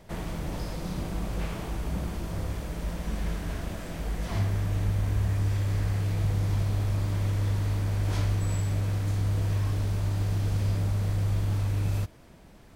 door 02 leaving
Door opening and closing with keys. Recorded with Zoom H2 in stereo.